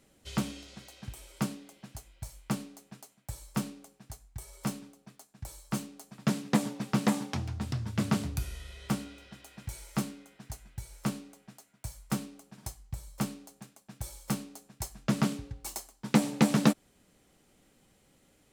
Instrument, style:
drum kit, funk